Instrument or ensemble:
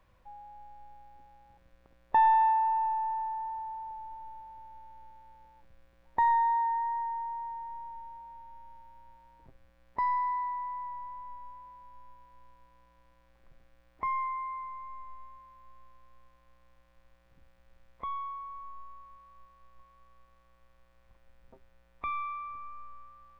electric guitar